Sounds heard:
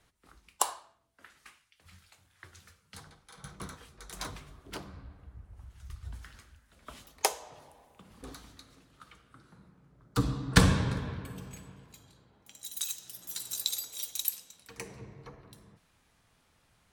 door open close, footsteps, keychain, light switch